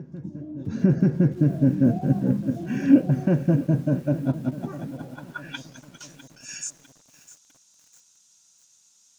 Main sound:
laughter